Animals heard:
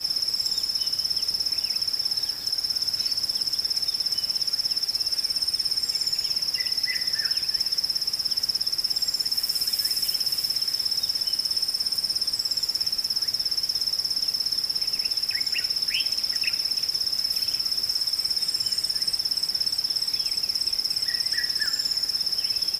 Common Bulbul, Red-chested Cuckoo